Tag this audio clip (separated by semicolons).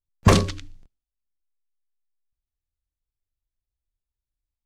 crack; head; porcelain; skull; smash; thud